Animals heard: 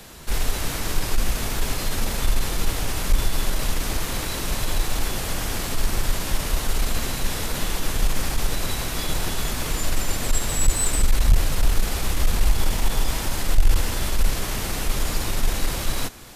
Golden-crowned Kinglet, Mountain Chickadee